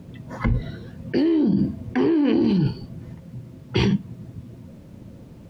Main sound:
throat clearing